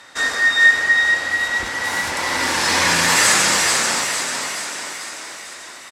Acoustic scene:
street